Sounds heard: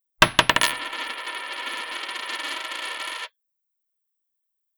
coin (dropping), domestic sounds and home sounds